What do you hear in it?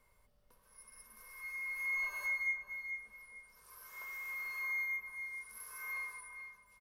Flute Play C - 10
Recording of a Flute improvising with the note C
Flute, Instruments